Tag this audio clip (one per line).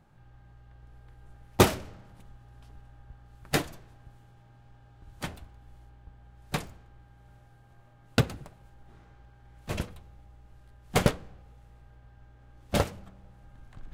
hit
plastic